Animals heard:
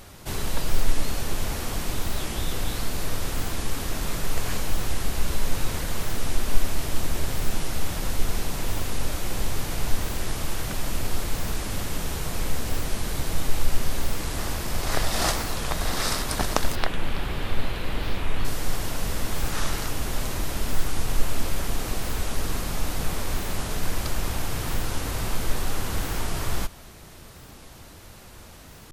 Black-throated Blue Warbler, Winter Wren